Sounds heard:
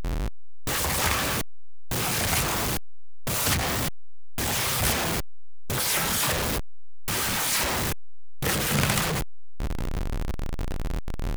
tearing